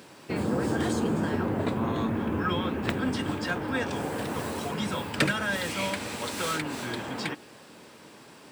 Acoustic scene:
car